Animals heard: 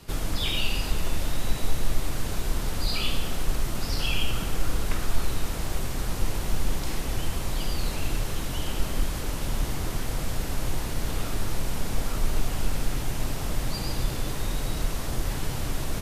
Eastern Wood pewee, Red-eyed Vireo, Scarlet Tanager